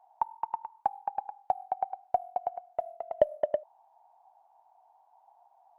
Galactic Percussive Synth
BPM, Beep, Synth, 140, Perc